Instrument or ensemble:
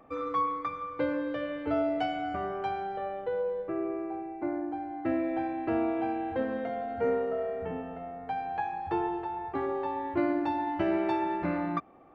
solo piano